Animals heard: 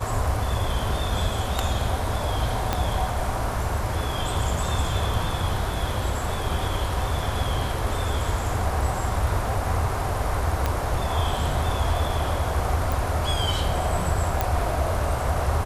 Black-capped Chickadee, Blue Jay